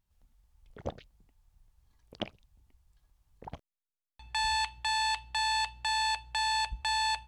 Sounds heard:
phone ringing